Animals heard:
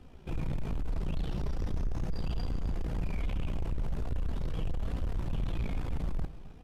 Black-throated Green Warbler, Red-eyed Vireo, Tufted Titmouse